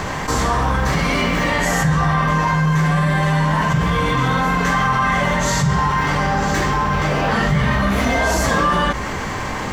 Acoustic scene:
cafe